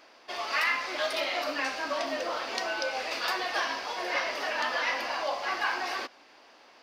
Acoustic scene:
restaurant